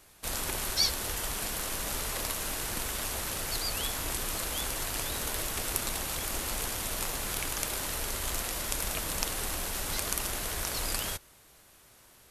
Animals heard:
Hawaii Amakihi, House Finch